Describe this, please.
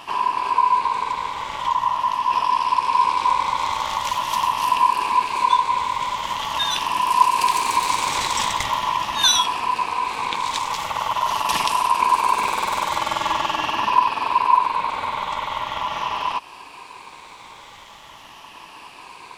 Motor Truck
ambience, car, cars, day, h4, motor, street, truck